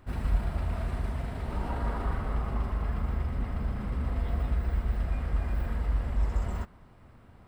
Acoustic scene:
car